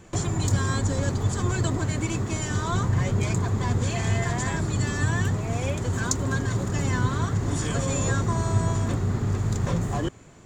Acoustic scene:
car